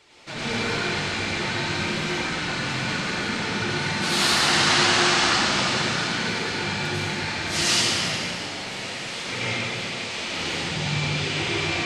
Short segment of a ride on the Music Express on Morey's Pier in Wildwood, NJ recorded with DS-40 and edited in Wavosaur.